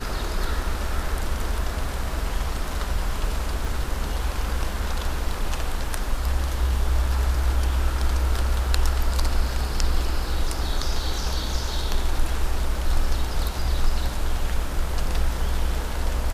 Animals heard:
Ovenbird, Pine Warbler